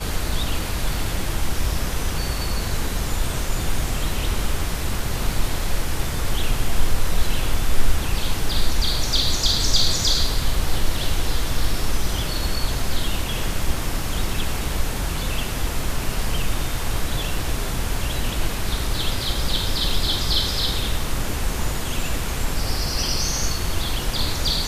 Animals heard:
Black-throated Blue Warbler, Black-throated Green Warbler, Blackburnian Warbler, Ovenbird, Red-eyed Vireo